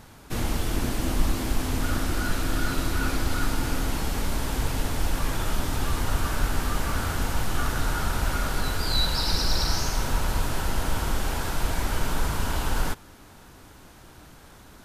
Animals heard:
American Crow, Black-throated Blue Warbler